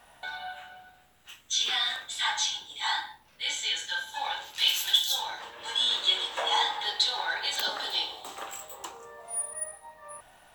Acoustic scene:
elevator